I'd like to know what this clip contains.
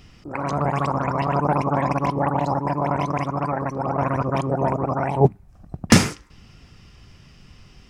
Gargle Then Spit
Couldnt find a gargling sound that fit a more comedic vibe, so i made one myself. Hope others can find it useful. used a microphone and water, then spat in a sink.
Then, water, sounds, sound, bathroom, spit, gargle